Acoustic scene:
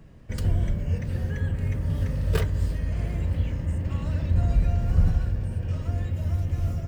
car